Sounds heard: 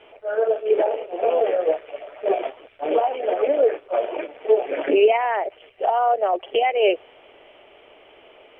telephone, alarm